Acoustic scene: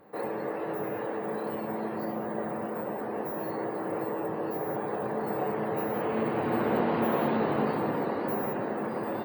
bus